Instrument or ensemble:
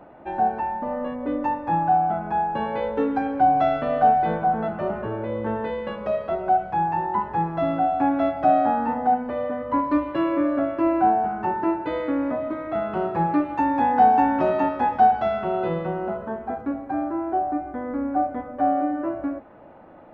solo piano